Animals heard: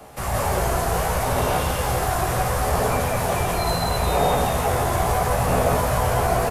Black-capped Chickadee